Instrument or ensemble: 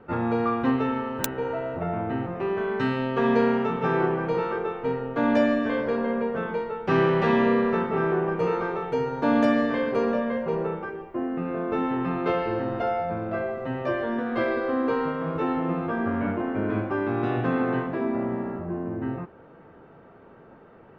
solo piano